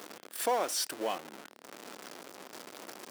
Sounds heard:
male speech and man speaking, speech, human voice